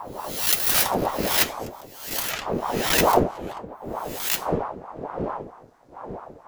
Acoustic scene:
kitchen